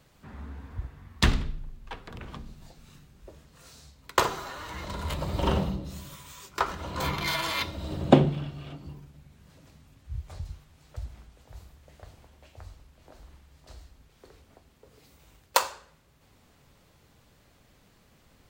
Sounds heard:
footsteps, light switch, window open close